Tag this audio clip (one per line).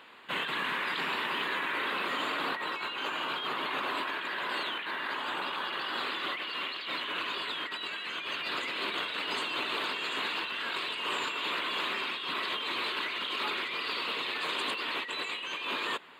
agelaius-phoeniceus
sherman-island